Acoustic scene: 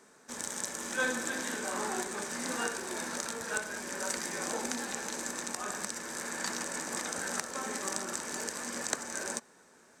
restaurant